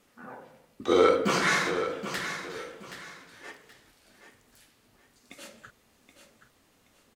Consequences of drinking beer under Paris recorded on DAT (Tascam DAP-1) with a Sennheiser ME66 by G de Courtivron.